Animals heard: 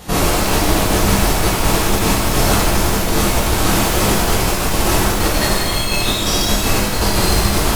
Black-throated Green Warbler, Hermit Thrush, Yellow-rumped Warbler